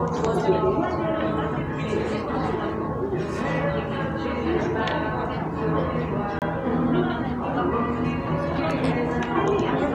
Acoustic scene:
cafe